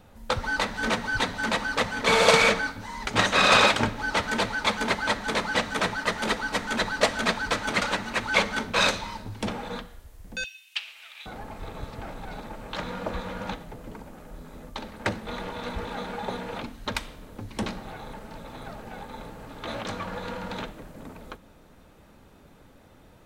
Printer from am PC